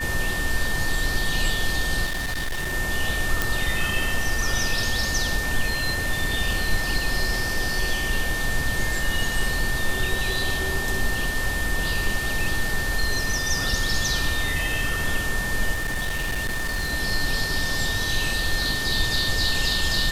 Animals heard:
Black-capped Chickadee, Black-throated Blue Warbler, Blackburnian Warbler, Chestnut-sided Warbler, Eastern Wood pewee, Ovenbird, Red-eyed Vireo, Wood Thrush